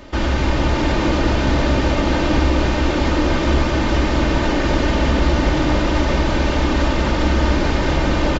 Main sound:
fan